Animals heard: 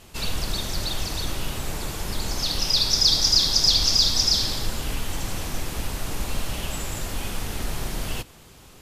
Black-capped Chickadee, Ovenbird, Red-eyed Vireo